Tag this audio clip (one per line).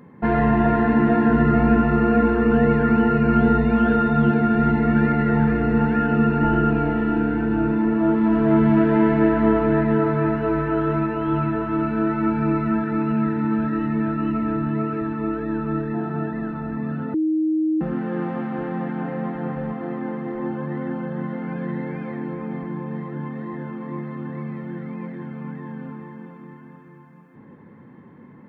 downtempo
music
classical
relax
drone
experimental
melodic
space
atmospheric
chillout
chill
electronic
background
deep
abstract
instrumental
emotional